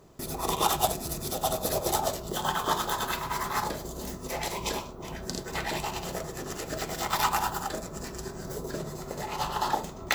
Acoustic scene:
restroom